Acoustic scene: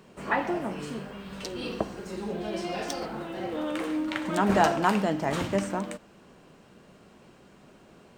crowded indoor